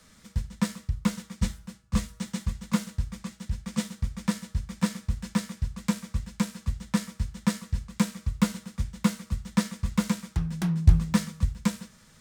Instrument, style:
drum kit, country